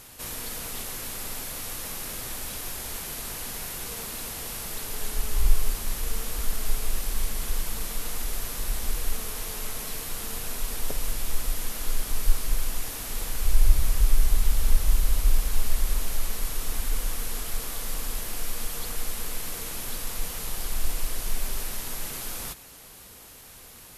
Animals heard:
House Finch